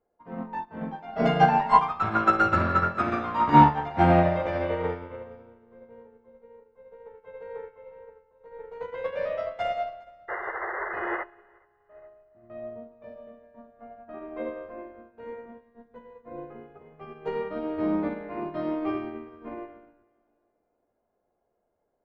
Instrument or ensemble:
solo piano